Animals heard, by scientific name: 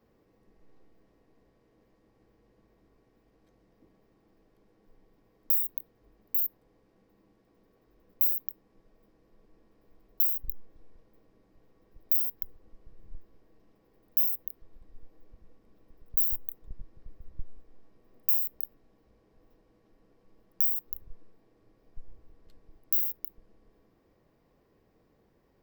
Isophya rhodopensis